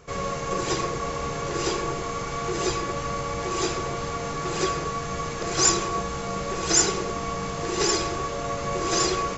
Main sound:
slide rail